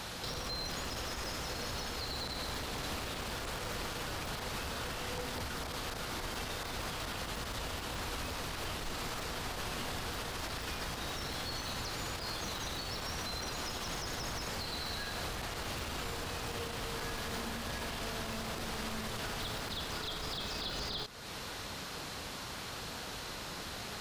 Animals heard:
Ovenbird, Winter Wren